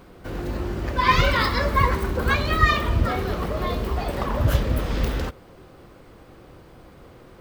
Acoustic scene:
residential area